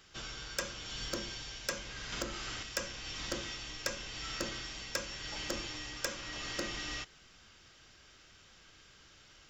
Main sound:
valve